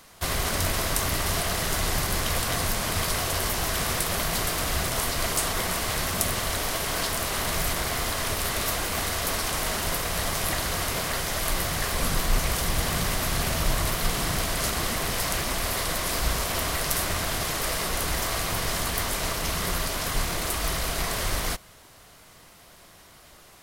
Seattle Thunder Storm 9-7-2019 #2
Thunder storm in Seattle 9-7-2019
rain, storm, thunder